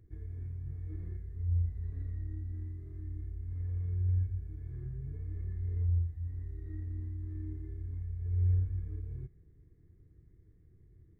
'i see digitally dead people everywhere' - well, at least this sound fx/drone reminds me of such.